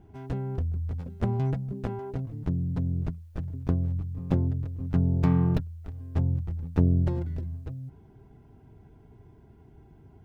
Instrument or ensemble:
acoustic guitar